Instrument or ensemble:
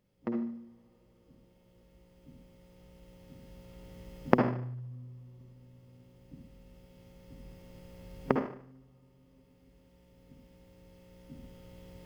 electric guitar